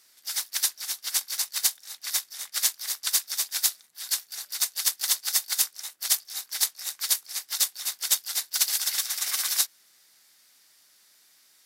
Playing with homemade rain stick. Slow movement, quick movement and little rhythm. Recorded with Zoom H1.